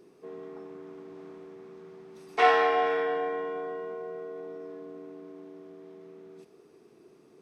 Church Bell 03
Antique, Bell, Plate, Ringing